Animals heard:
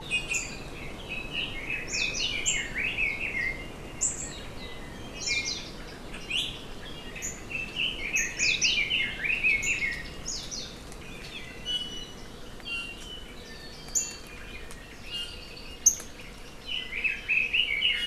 Iiwi, Red-billed Leiothrix, Warbling White-eye